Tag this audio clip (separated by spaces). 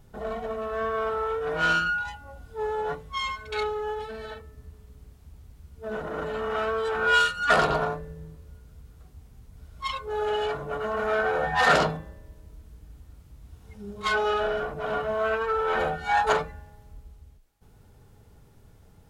Crank Crank-handle Creak Field-Recording Finland Finnish-Broadcasting-Company Kampi Kierrekampi Metal Metalli Narina Narista Soundfx Squeak Suomi Tehosteet Turn Vinkua Vinkuminen Yle Yleisradio